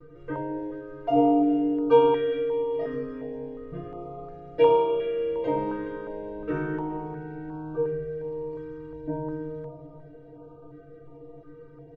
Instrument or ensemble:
solo piano